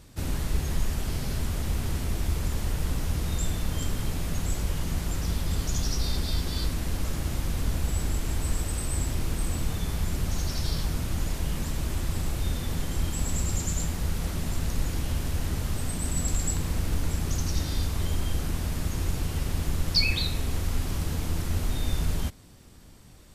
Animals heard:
Black-capped Chickadee, Blue-headed Vireo